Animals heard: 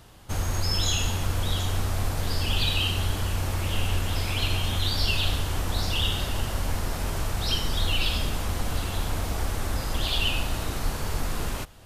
Black-throated Green Warbler, Eastern Wood pewee, Red-eyed Vireo, Scarlet Tanager